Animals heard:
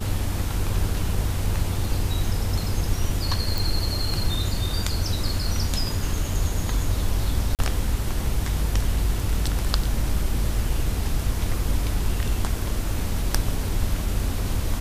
Ovenbird, Winter Wren